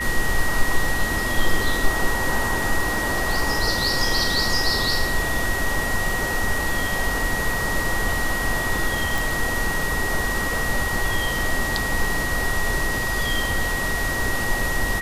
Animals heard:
Common Yellowthroat, Hermit Thrush